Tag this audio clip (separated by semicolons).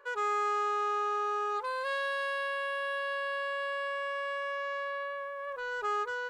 saxofon; saxophone; slow; instrument; woodwind; reed; sweep